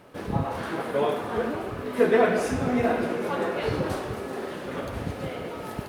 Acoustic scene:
subway station